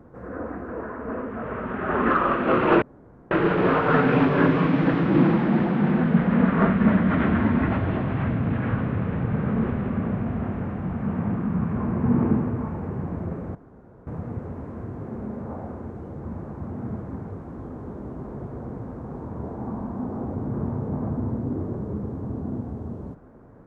Fighter Jets overflight - QUADRO
Overflight of 2 fighter jets (Eurofighter). In Quadro (in 5.1-terms: L-R-SL-SR) you will hear them coming from front-left flying "above the head" to rear-right(roughly spoken).
The 4 channels are recorded in IRT-cross technique (Microphone distance 25cm) so it is a 360° record.
Used recording gear:
ZOOM F8
4 x Rode NT1 (without "A" = the black ones)
CH1 = FL
CH2 = FR
CH3 = RL
CH4 = RR
The Download-file is a PolyWAV.
If you need to split the file (e.g. to make a stereo file), you can use the easy to use
from Sound Devices for example.
Comments about this atmo-record are welcome!
jet, Warbird, fly-by, Surround, Quadro, Atmo, Warplane, fieldrecording, military, Fighter-jet, Overflight, 4-channel, aircraft, plane